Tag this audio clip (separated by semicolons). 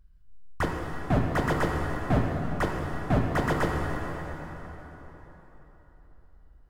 noise-music; synth-drums; loop; rhythm; 120-bpm; noise; NoizDumpster; TheLowerRhythm; VST; percussion; TLR